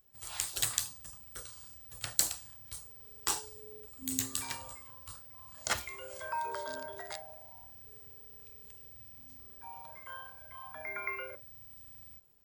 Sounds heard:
keyboard typing, phone ringing